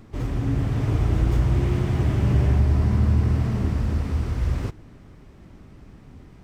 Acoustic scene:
bus